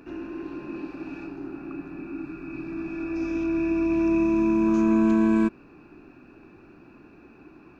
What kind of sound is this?
Sonic Ambience 2
A slow, melodic, background soundscape derived from various field recordings.
ambience, atmosphere, background, drone, evolving, melodic, soundscape